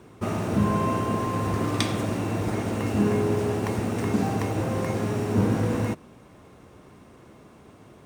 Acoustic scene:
cafe